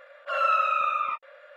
the synth likes cats
Made with an Arp Odyssey (synthesizer)
ambient, arp-odyssey, sounds